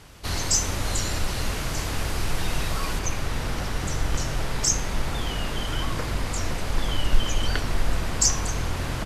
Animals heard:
Rufous-capped Warbler